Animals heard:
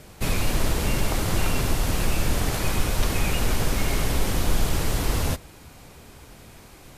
American Robin